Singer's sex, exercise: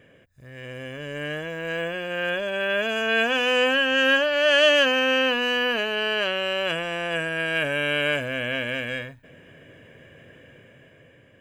male, scales